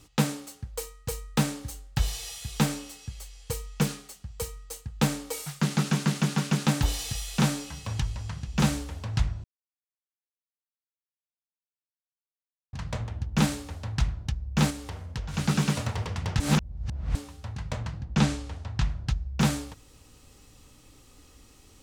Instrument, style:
drum kit, rock